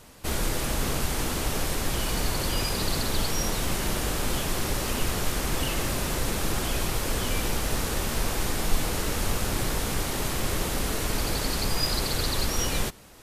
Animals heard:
American Robin, Townsend's Warbler